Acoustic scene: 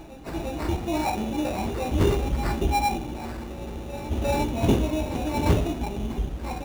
subway